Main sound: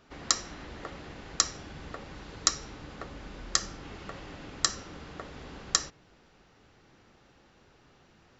valve